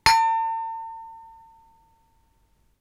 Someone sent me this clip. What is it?
Sample pack of an Indonesian toy gamelan metallophone recorded with Zoom H1.
gamelan, hit, metal, metallic, metallophone, percussion, percussive